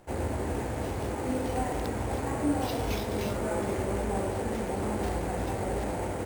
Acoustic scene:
subway station